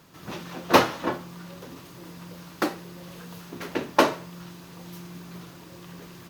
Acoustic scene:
kitchen